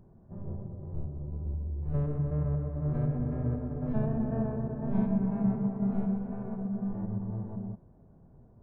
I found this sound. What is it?
sweet and deep ambiant melody at 120 bpm, on Reaktor.